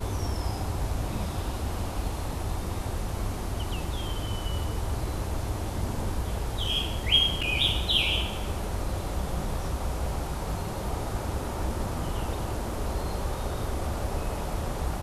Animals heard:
Baltimore Oriole, Red-winged Blackbird, Scarlet Tanager